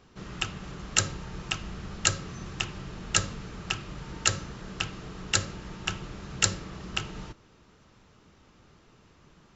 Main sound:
valve